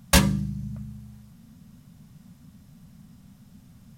Big bass brush hit on metal
brush, hit, metal, object, plastic, wire